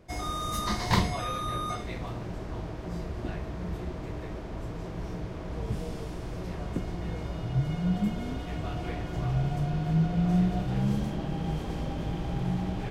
A ride on the MRT and then on the platform with a couple of trains arriving & departing. Raw.
2009, city, field-recording, train